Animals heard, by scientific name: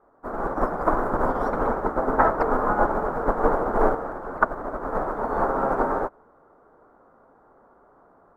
Chorthippus vagans